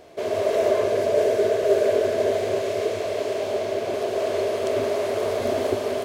Winter Wind Mash-Up fast
gale, gust, gusts, nature, storm, weather, wind, windy, winter